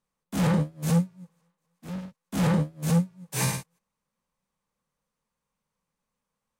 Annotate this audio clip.
Computer beat Logic